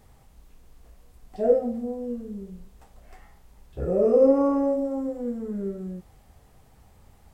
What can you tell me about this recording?
My three year old Malamute, Boris, bemoaning the fact that my wife has left him alone with me.
dog, husky, malamute, moan, howl, wolf, field-recording